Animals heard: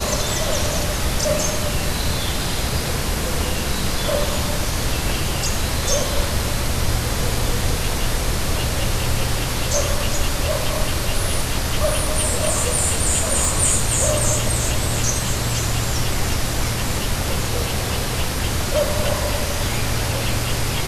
Rufous-capped Warbler, White-eared Ground-Sparrow